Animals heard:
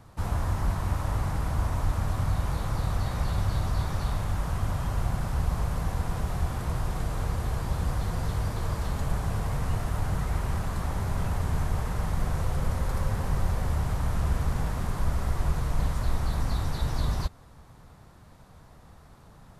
Ovenbird